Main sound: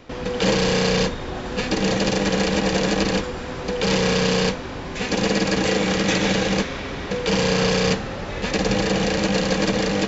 slide rail